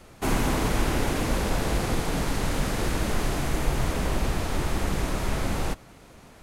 Spokane Falls Waterfall Distant and Near
Walking towards an overlook of Spokane Falls in the middle of the city. Sample ends with walking away from the falls, back towards the city.
Recorded December 2012 in Spokane, Washington with a Roland R-05
2012, approach, crashing, field-recording, jeff-emtman, loud, spokane, spokane-falls, washington, water, waterfall